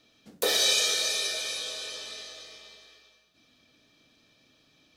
a home made rim shot for comedic effect.
comic, effect, rim-shot